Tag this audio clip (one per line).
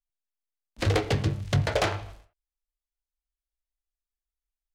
acoustic
fills
sound-effect